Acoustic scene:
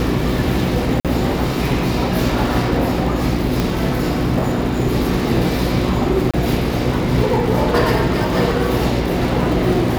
subway station